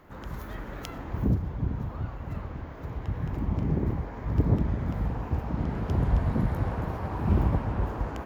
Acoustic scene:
street